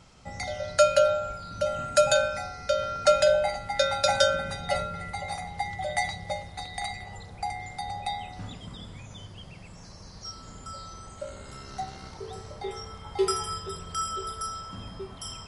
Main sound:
cowbell